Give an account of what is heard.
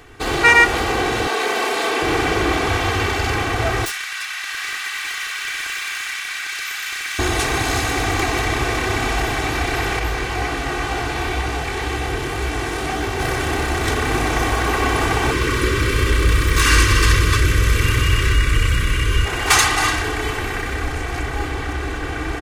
traffic heavy dense close city big street center throaty mopeds horns Casablanca, Morocco MS
mopeds, city, center, close, heavy, throaty, horns, street, big, Casablanca, Morocco, dense, traffic